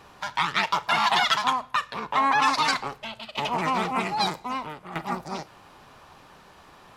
Honking of geese. Recorded by Sony PCM D-100, edited in Sound Forge and Adobe Audition.